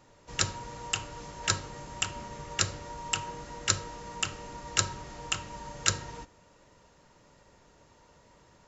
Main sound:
valve